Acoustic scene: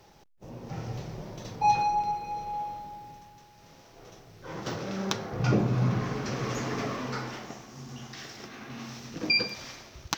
elevator